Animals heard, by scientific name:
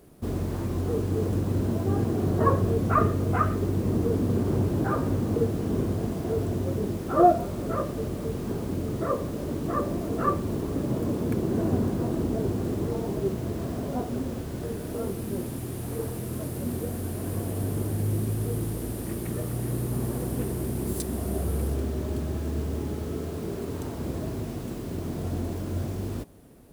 Poecilimon macedonicus